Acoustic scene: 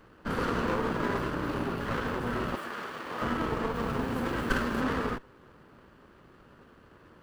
cafe